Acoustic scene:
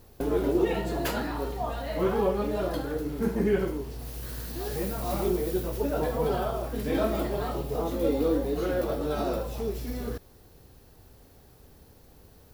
crowded indoor